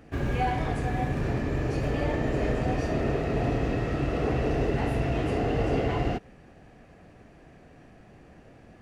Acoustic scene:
subway